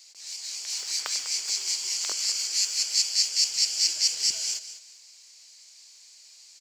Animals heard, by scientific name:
Cicada orni